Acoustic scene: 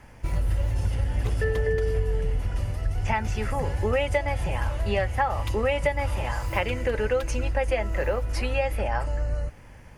car